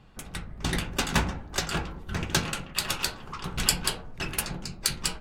Rattling Locks
bolt, clang, close, door, lock, locking, metal, rattling, unlock, unlocking